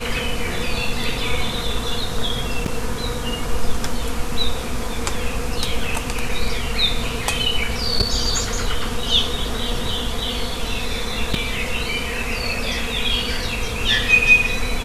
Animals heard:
Iiwi, Red-billed Leiothrix, Warbling White-eye